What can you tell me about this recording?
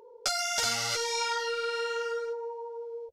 Live Dry Oddigy Guitar 13 OS
live, grit, distorted, guitars, bitcrush, free, bass